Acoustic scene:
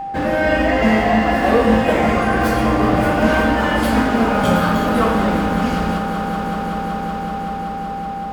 cafe